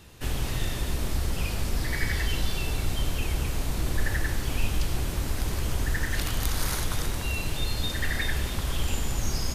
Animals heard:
American Robin, Brown Creeper, Eastern Wood pewee, Hermit Thrush, Ovenbird, Wood Thrush